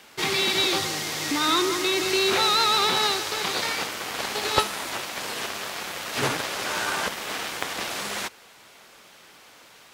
A frequency sweep through shortwave. A radio stqtion comes into tune but then is quickly lost.
Recorded 1 Oct 2011.
interference, radio, mono, short-wave, frequency-sweep, lo-fi, static, lofi, shortwave, am